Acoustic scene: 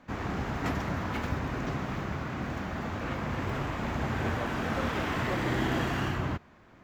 street